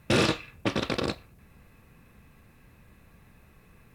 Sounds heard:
fart